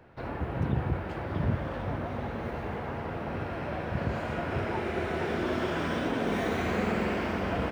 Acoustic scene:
street